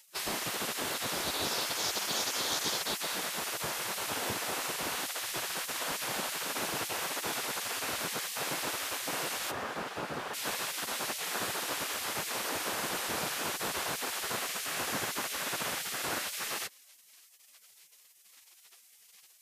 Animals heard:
American Crow, Ovenbird